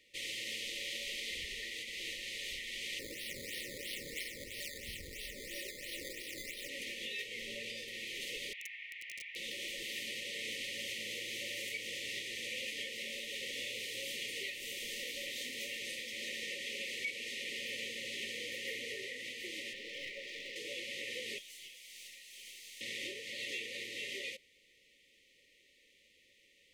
An F train arrives at an underground platform, doors open passenger walks on doors close with recorder inside the train car.
announcement, close, ding, doors, open, subway, ftrain